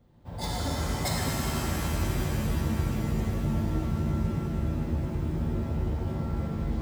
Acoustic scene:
car